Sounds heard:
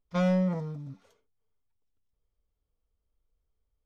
wind instrument and woodwind instrument, musical instrument, music